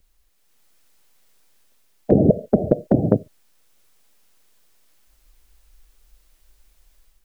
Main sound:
cough